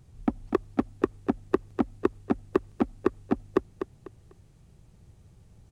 A little work based on Floyd's Time, heart & metronome.
Floyd, heart, metronome